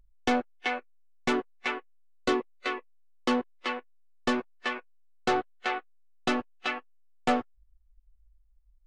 ae synthChordStab stereoToMono 120bpm
120 bpm. Key unknown. Created in Reason.
chord, chord-stab, synth